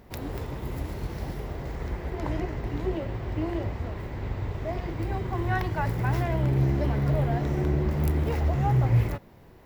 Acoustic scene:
residential area